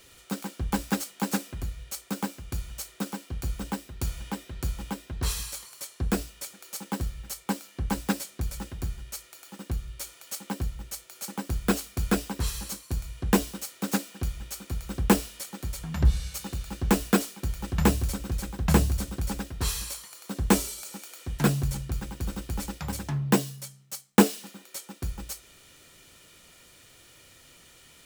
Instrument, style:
drum kit, jazz